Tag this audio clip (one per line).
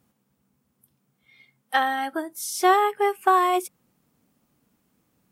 female
hook
loop
song
vocal
voice
woman